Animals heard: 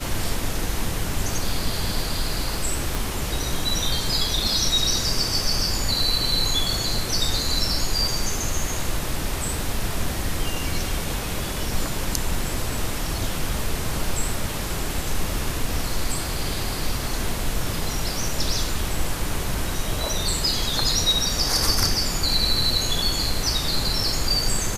Golden-crowned Kinglet, Hermit Thrush, Magnolia Warbler, Pine Warbler, Winter Wren